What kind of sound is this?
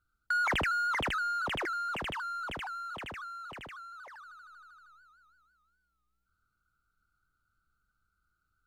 sample of a REAL syn drum-unedited-recorded direct thru Balari tube pre into MOTU/Digi Performer setup.